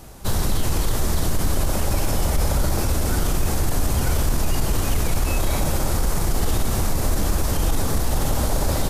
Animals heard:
Black-throated Green Warbler, Ovenbird, Red-eyed Vireo, Wood Thrush